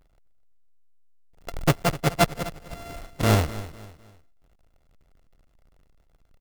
AS076583 Relief
voice of user AS076583
consolation, vocal, human, cheer, man, voice